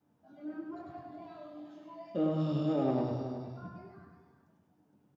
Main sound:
sigh